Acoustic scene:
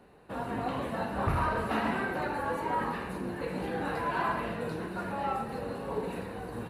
cafe